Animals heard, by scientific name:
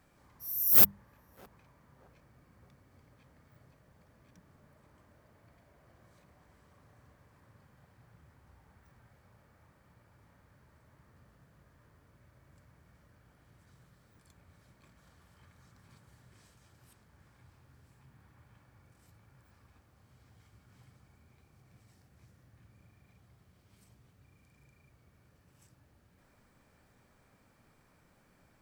Isophya obtusa